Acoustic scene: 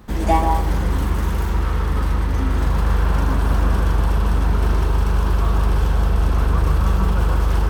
bus